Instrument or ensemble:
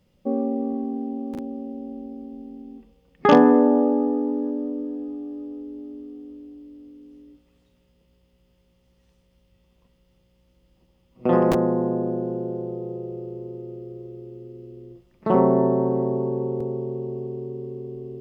electric guitar